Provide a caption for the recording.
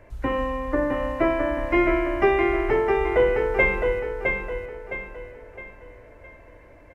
C major piano scale
c-major, music, piano, piano-scale, scale